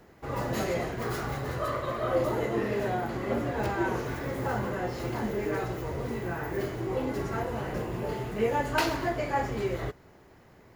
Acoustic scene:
cafe